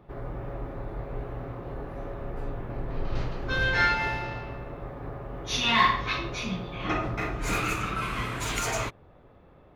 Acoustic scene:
elevator